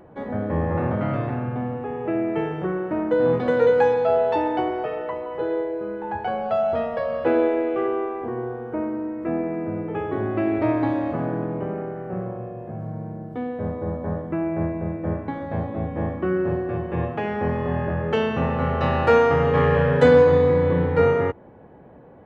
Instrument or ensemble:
solo piano